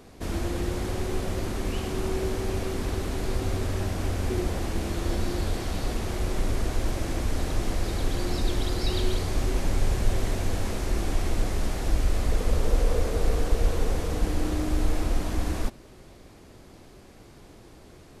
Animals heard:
Common Yellowthroat, Pileated Woodpecker, unidentified bird